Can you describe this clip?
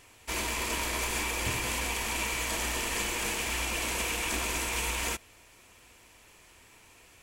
An electric saw in operation cutting a piece of metal at the Box Shop art studio in San Francisco.
aip09, electric-saw, san-francisco, stanford-university